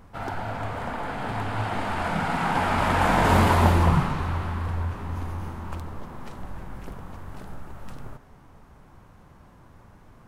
WALKING STREET SUBURB 01
A recording of myself walking through a quiet suburb with a Tascam DR-40
suburb, street, ambience, walking